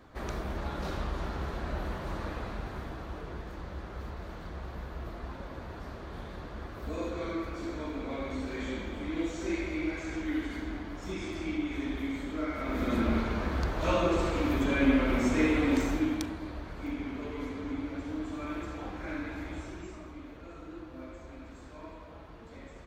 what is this
London Underground Station Covent Garden Platform
Record some Covent Garden London Underground Platform Ambience
Covent, Underground, Station, Ambience, Tube, Subway, Garden, London, Train, Doors, Platform, Announcement